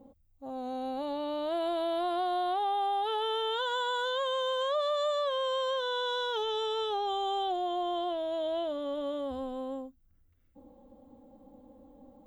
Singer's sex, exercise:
female, scales